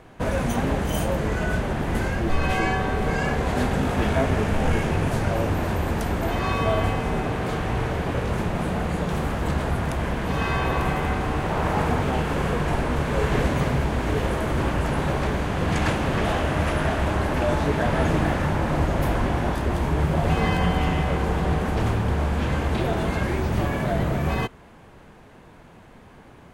paris cafe ambient with bells short
some paris cafe ambience with bells recorded on terrace with zoom H4n. August 2011
french, pariscafechatstreeturban, summerfield-recordingchurch-bells